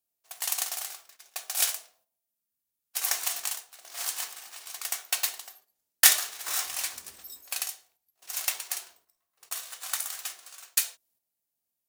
different noises produced with the screws, nails, buts, etc in a (plastic) toolbox